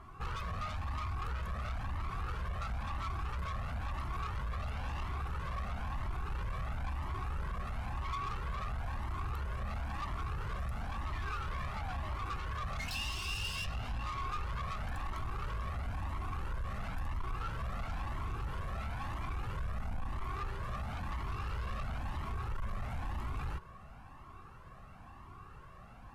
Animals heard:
Blue Jay, Canada Goose, Northern Cardinal, Red-winged Blackbird, Tufted Titmouse